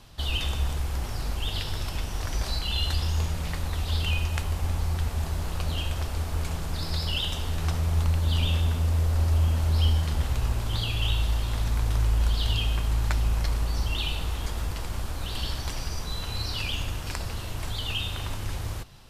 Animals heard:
Black-throated Green Warbler, Red-eyed Vireo